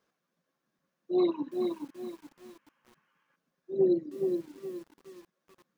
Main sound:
sigh